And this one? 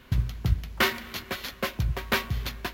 Drumloop - Classic Breakbeat 3 - Funky Drummer (90 BPM)
The classic funky drummer beat, originally made by Clyde Stubblefield for James Brown, at 90 BPM... just that.
Exported from HammerHead Rhythm Station.